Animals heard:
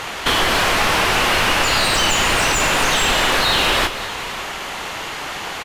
Blackburnian Warbler, Blue-headed Vireo, Northern Flicker, Red-eyed Vireo